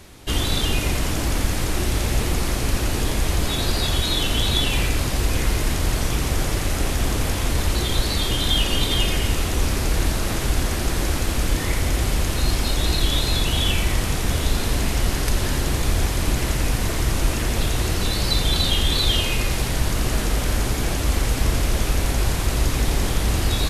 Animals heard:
Veery